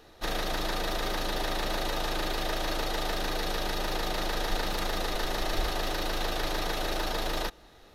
Car Engine, Exterior, A
Raw exterior audio of the engine ambience from a Renault Grand Scenic.
An example of how you might credit is by putting this in the description/credits:
The sound was recorded using a "H1 Zoom V2 recorder" on 18th April 2016.
Car, Exterior, Vehicle, Ambience, Engine